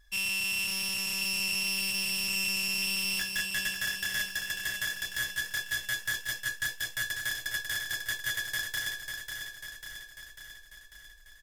A simple glitch made increasing and manipulating the speed of a percussion timbre.